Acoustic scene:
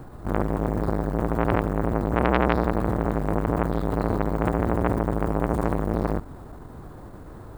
park